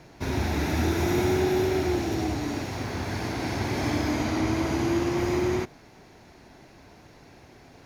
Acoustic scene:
street